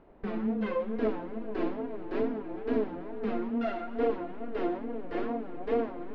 080bpm OrchSynthLoop
Synth, Loop, Orchestra, 080bpm